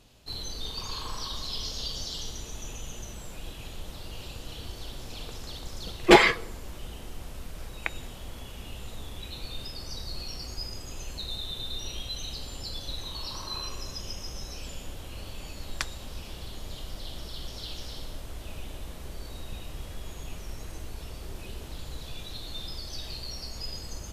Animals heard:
Black-capped Chickadee, Brown Creeper, Eastern Wood pewee, Hairy Woodpecker, Ovenbird, Red-eyed Vireo, Winter Wren